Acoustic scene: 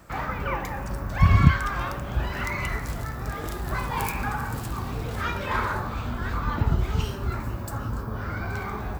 residential area